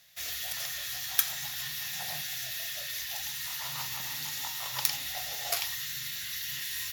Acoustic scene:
restroom